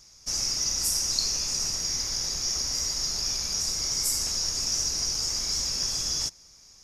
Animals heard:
Hauxwell's Thrush